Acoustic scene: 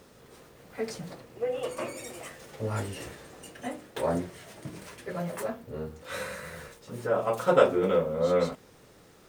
elevator